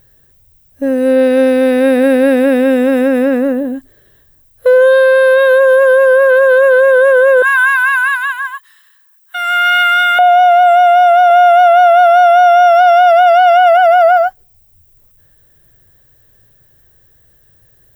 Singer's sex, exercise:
female, long tones